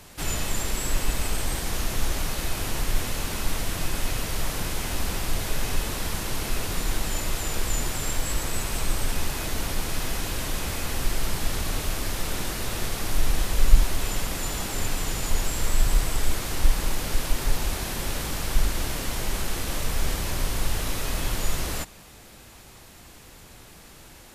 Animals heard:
Golden-crowned Kinglet, Mountain Chickadee, Red-breasted Nuthatch